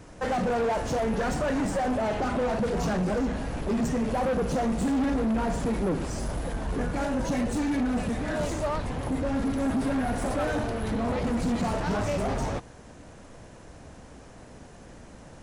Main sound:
speech